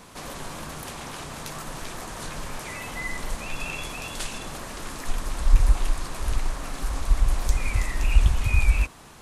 LIGHT RAIN AND BIRDS in scotland
recorded in dundee during a rainy day